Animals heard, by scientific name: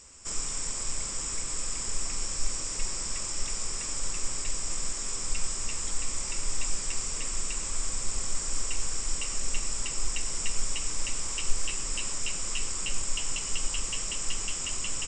Sphaenorhynchus surdus